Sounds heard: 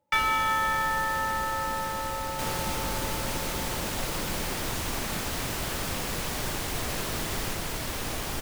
church bell, percussion, musical instrument, music, bell